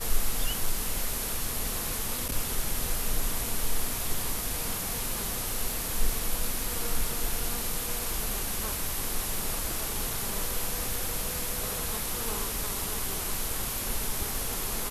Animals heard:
Hawaii Amakihi